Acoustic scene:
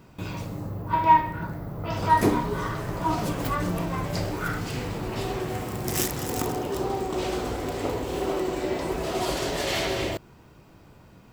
elevator